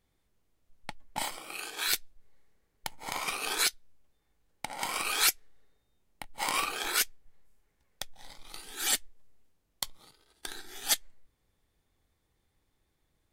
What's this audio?
Sharpening a knife 2. Recorded with Behringer C4 and Focusrite Scarlett 2i2.
sharpening, blade, sharpen, steel, metal, sound, knife